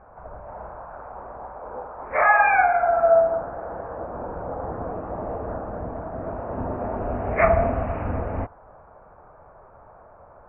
Early one cold December morning, this coyote woke me. This recording is the third and final taken, and was recorded from the front door, facing the hill from which the coyote sang. Immediately after this recording, some dogs chased the coyote away. Amplified and edited for noise in Audacity.